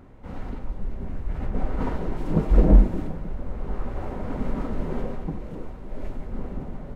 Sea (under a rock)
Phasing, Field-recording, Sea, Waves